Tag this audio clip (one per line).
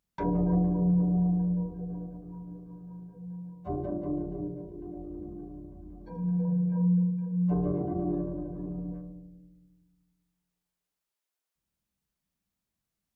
model
frequency
resonant
physical
string